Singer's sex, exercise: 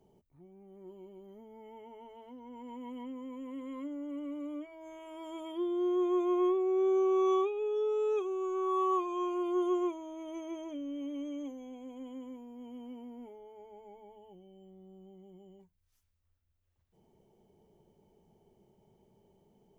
male, scales